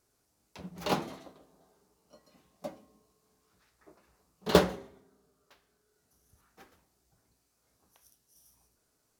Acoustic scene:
kitchen